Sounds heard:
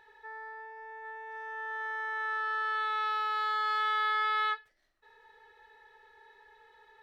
wind instrument and woodwind instrument, musical instrument, music